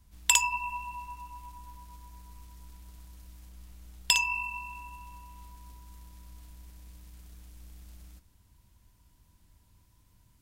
The clinking of two crystal wine glasses, initially filled with water. Recorded with a cheap Labtec LVA-8450 headset. Mono, unprocessed.